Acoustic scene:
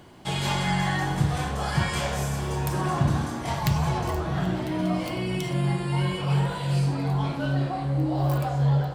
cafe